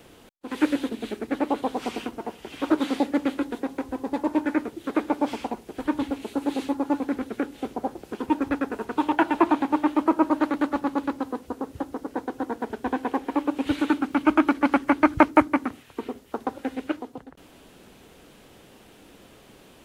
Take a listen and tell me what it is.
Recorded by cell. Sound of playing ferret.
animal, Ferret, happy, playing